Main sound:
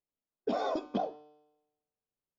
cough